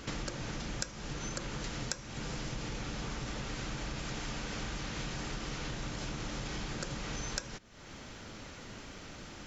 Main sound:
valve